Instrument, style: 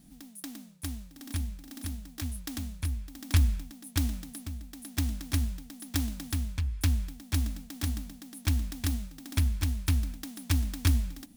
drum kit, jazz